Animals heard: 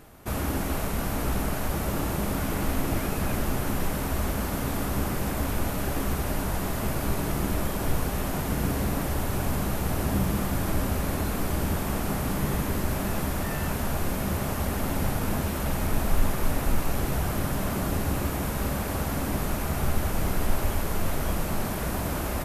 Clark's Nutcracker, unidentified bird